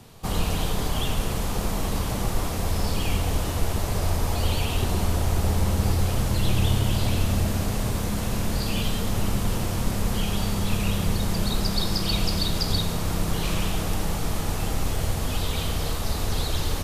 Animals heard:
Ovenbird, Red-eyed Vireo